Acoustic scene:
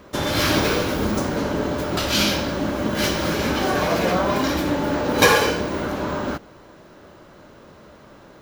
cafe